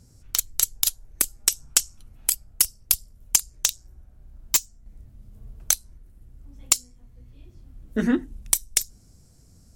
Spoons beating
Anhembi, Beating, Cutlery, Spoons